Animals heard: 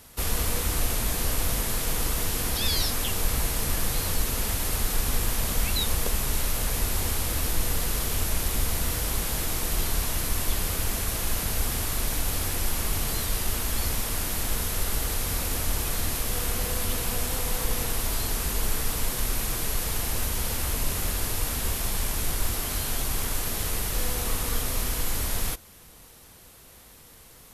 Hawaii Amakihi